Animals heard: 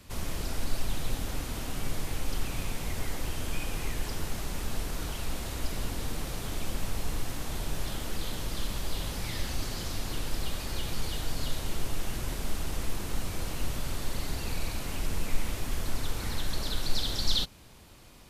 Chestnut-sided Warbler, Mourning Warbler, Ovenbird, Pine Warbler, Rose-breasted Grosbeak, Veery